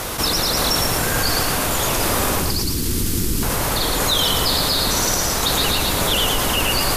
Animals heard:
Dusky Flycatcher, Fox Sparrow, MacGillivray's Warbler, Mountain Quail, Western Tanager